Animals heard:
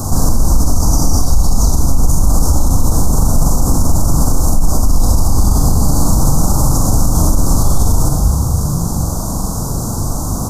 Chestnut-sided Warbler, Pine Warbler, Red-eyed Vireo, Wood Thrush